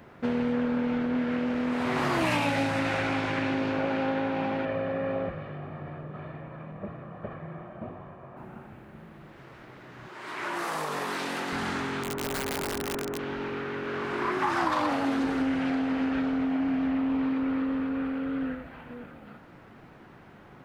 Car race, Nordschleife, VLN, several cars passing by, tyre squeal 02
Several race cars passing by at a VLN race at the Nordschleife, Germany
Recorded with a Zoom H1 (internal mics)
by, Car, cars, Nordschleife, passing, race, several, squeal, tyre, VLN